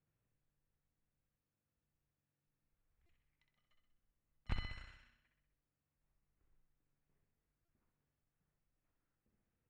metal rods drop
metal rods being dropped
drop, rods, sticks, fall, metal